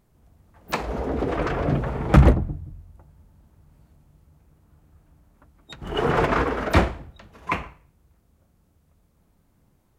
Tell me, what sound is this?
Liukuovi, laiva / Sliding door, wooden, on a bridge of a small ship, open and close, various
Puinen liukuovi pienen laivan komentosillalla, auki ja kiinni. Erilaisia.
Paikka/Place: Suomi / Finland / Hamina
Aika/Date: 01.10.1984